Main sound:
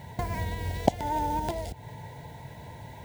mosquito